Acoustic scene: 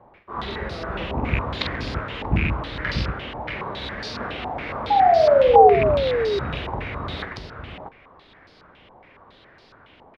subway station